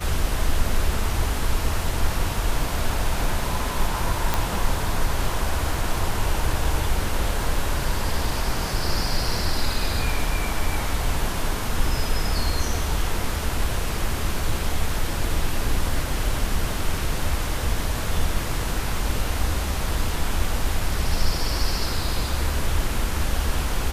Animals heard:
Black-throated Green Warbler, Pine Warbler, Tufted Titmouse